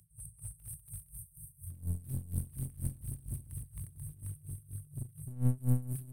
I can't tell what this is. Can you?
Jungle relax
I made the score in Maestro.
Spitfire LAB
SFX conversion Edited: Adobe + FXs + Mastered